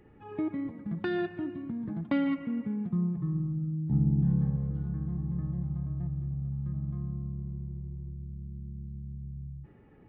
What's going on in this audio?
Smooth Guitar Solo Lick
Short 'outro' guitar lick.